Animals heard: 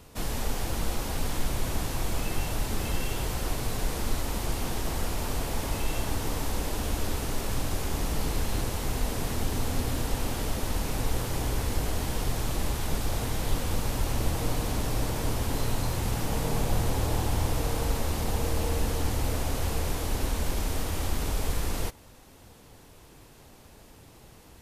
Red-breasted Nuthatch